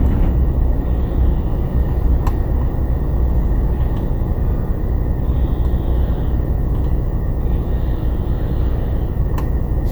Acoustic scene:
car